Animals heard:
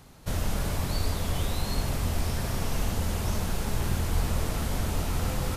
Eastern Wood pewee, Northern Parula